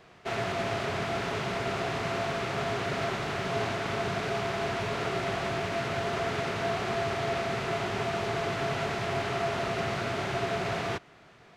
Ventillation ambience from Lillehammer Norway